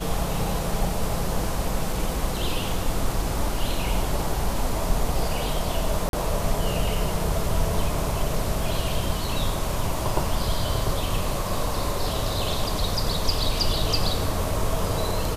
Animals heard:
Ovenbird, Red-eyed Vireo